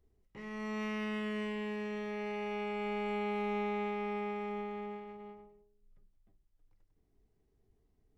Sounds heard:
bowed string instrument, musical instrument, music